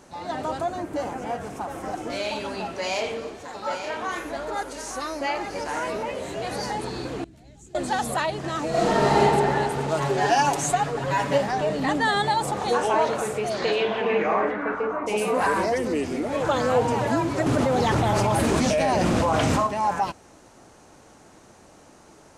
4propri8 vozes
Voices recorded during a religious street party in a small village in Brazil called Diamantina.
portuguese, voice, street